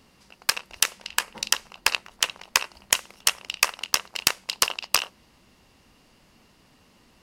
This is one of the sounds producted by our class with objects of everyday life.